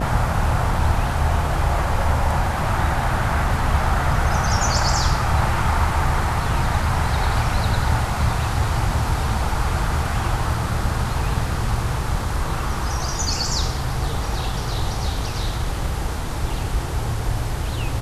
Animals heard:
Chestnut-sided Warbler, Common Yellowthroat, Ovenbird, Red-eyed Vireo